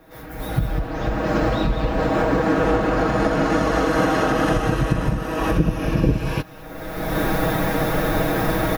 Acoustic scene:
street